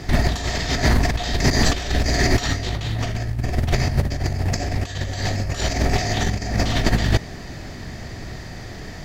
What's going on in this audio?
radiator noise
This was recorded in a small warehouse studio while the radiator was heating up the space. Used a Zoom H2. Very chaotic and noisy; interesting.